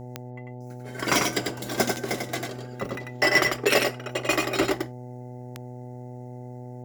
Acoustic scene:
kitchen